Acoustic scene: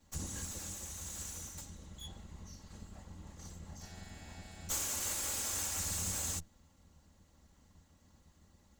bus